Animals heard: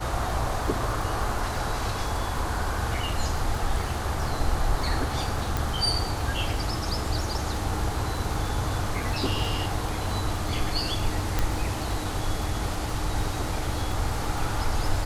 Gray Catbird, Red-winged Blackbird, Yellow Warbler